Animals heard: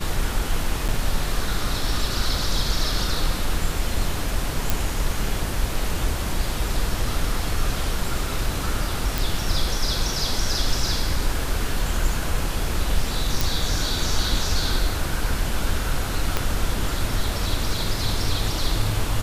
American Crow, Ovenbird